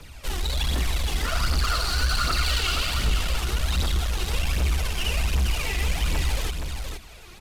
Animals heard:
American Crow, American Robin, Blue-headed Vireo, Pine Warbler, Red-winged Blackbird